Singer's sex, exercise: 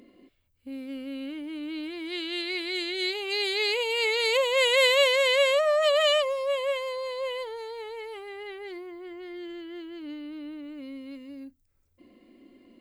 female, scales